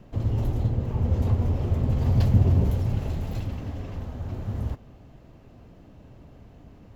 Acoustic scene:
bus